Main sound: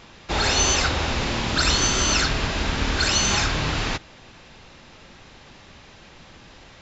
slide rail